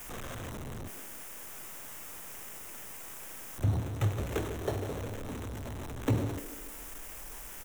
trash can plastic bin kick over angrily and bounce on pavement gritty garbage fall out